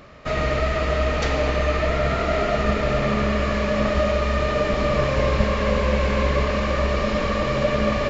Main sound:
fan